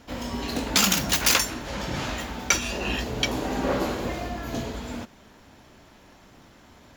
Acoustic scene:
restaurant